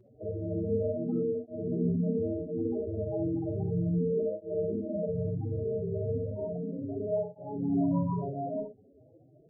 11102013 space gaming
I made this track out of the following tracks for a friend of mine's gaming project. He wanted something simple and small for a game that is set in space.
-Rama
Sound-Track, Game, Space